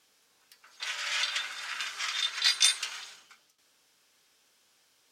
Rusty security gate opening: The sound of more or less slowly opening a closed rusty gate. Loud sounds. This sound was recorded with a ZOOM H6 recorder and a RODE NTG-2 Shotgun mic. No post-processing was added to the sound. This sound was recorded by holding a shotgun mic a bit further away from a closed gate that is busy being opened.
rusty-gate-sounds, rusty-gate-opening, opening-a-rusty-gate, rusty-metal-sounds, gate-opening-sounds, OWI, gate-opening